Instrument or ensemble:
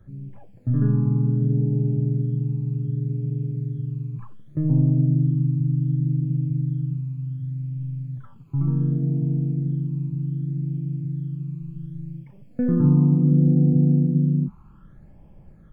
electric guitar